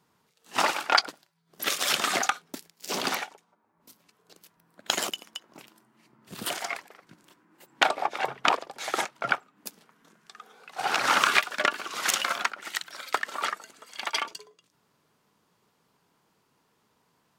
SFX wood stone floor scraping pile
SFX, wood, fall, pile, bunch, stone floor, drop, falling, hit, impact, scraping
pile, drop, hit, floor, falling, impact, stone, SFX, wood, bunch, scraping, fall